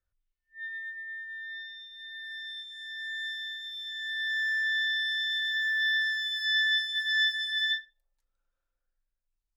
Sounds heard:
wind instrument and woodwind instrument, musical instrument, music